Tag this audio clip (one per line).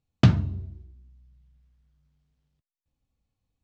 drumset
kit
set
tom
drum
realistic
low
pack